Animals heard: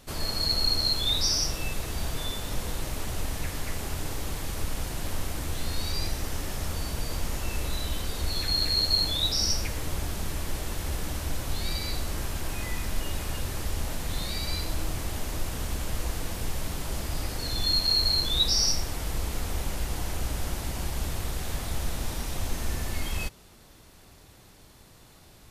Black-throated Green Warbler, Hermit Thrush